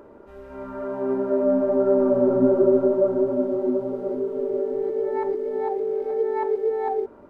Eerie and/or Creepy Music
An eerie sounding piece of music.
scary, creepy, scoring, weird, sinister, spooky, soundtrack, horror